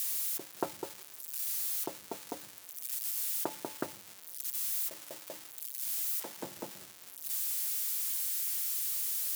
2022-01-14-rec-inside-knock-glass-door
I left my phone inside a wooden cupboard and tried to call it back outside by knocking on a glass door. Did it listen? It’s a secret.
Recorded with Redmi Note 5 phone, denoised and filtered bogus sub bass in Audacity.
insistence, knocking, cupboard, wood, knock, door, glass